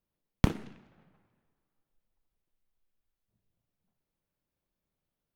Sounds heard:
fireworks, explosion